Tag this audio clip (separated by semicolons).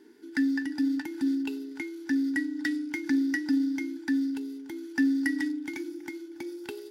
kalimba; thumb-piano; musical-instruments